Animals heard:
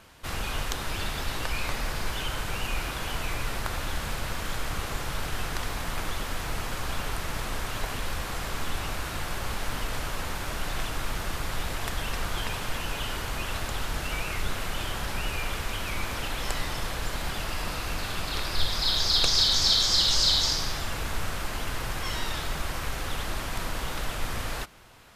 American Robin, Ovenbird, Yellow-bellied Sapsucker